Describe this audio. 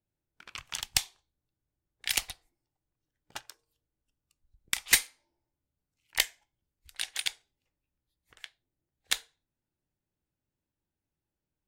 Taurus G2c Misc. Foley
Miscellaneous magazine release, reload, racking, and handling of my 9mm Taurus G2c. Multi-purpose. Recorded indoors using a Blue-Yeti microphone. Cleaned in Audacity.
9mm, action, firearm, foley, game, glock, gun, handgun, handle, handling, metal, military, misc, miscellaneous, pistol, police, rack, racking, reload, shooter, slide, Taurus, war, weapon